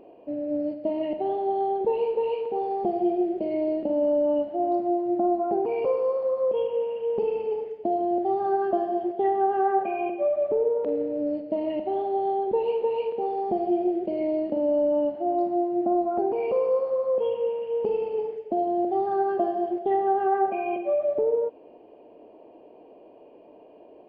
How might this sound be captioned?
Blip Female Vocal Chops
My 100th sound :). New vocal chops, sung by me and edited together. Rather low quality sounding, but that's on purpose. Slight reverb and EQ.
female, voice